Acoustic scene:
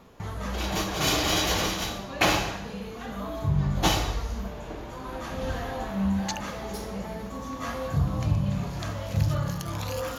cafe